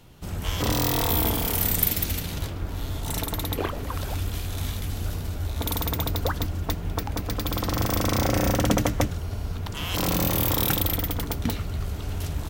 GHOST SHIP AMBIENCE
GHOST SHIP ATMOSPHERE
Deck of a ship on the high seas with ghostly sounds and rustling cables.
AMBIENTE DE BARCO FANTASMA
Cubierta de un barco en alta mar con sonidos fantasmales y crujidos de cables.
boat, creepy, ghost, nightmare, phantom, pirate, Ship, sinister, spectre, terrifying